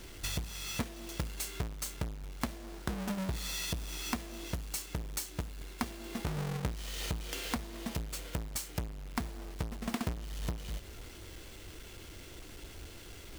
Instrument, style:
drum kit, pop